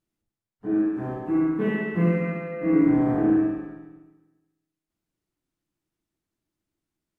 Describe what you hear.
Music Classic Horror Tune vers.2
A music effect I made on my piano. The 101 Sound FX Collection.
horror, piano, jingle, music, tune, bells